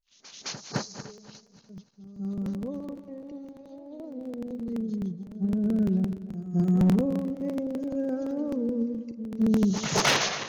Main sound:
sigh